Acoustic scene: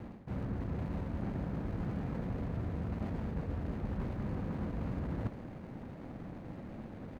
car